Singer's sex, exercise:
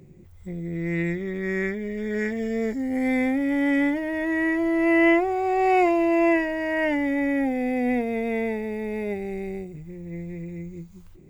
male, scales